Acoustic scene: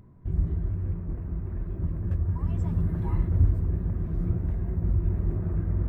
car